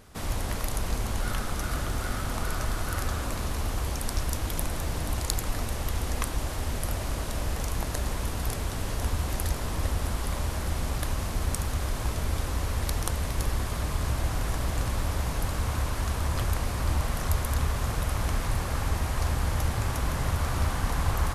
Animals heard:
American Crow